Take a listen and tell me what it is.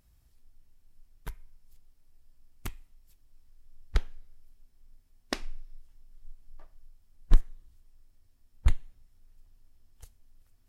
Various sounds of gentle skin on skin interactions such as grabbing, slight slapping, patting, rubbing, etc.
arm, smack, rub, pat, hand, skin, grab, slap